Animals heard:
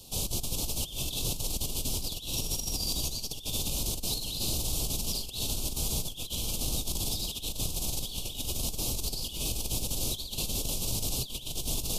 Black-throated Green Warbler, Red-eyed Vireo